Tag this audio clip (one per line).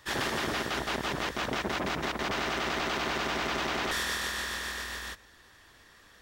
ambeint
circuit-bent
circuits
electro
glitch
noise
slightly-messed-with
static-crush